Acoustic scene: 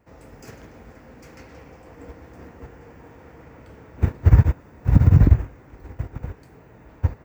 residential area